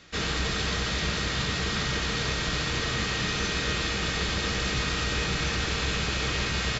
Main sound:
pump